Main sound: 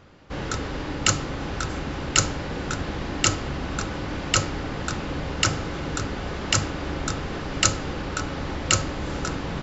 valve